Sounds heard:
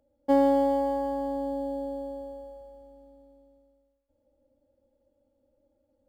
acoustic guitar, guitar, plucked string instrument, musical instrument, music